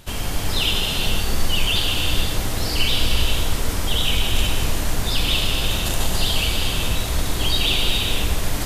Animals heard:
Black-throated Green Warbler, Eastern Wood pewee, Red-eyed Vireo